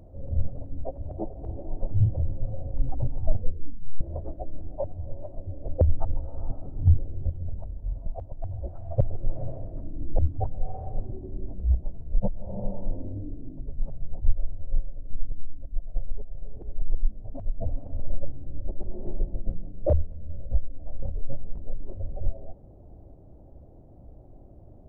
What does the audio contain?
Dark Dream Ambience
Short sine-wave plucks reversed, pitched, and processed to sound unnerving.
Thank you!
reverse, sine, cave, granulator, synthetic, granular